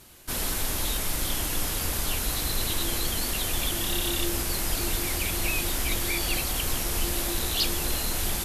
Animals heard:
Eurasian Skylark, House Finch